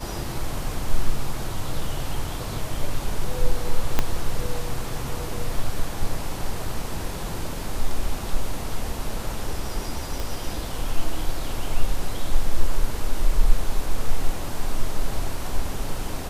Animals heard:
Mourning Dove, Purple Finch, Yellow-rumped Warbler